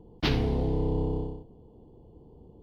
video game sounds games
game, games, sounds, video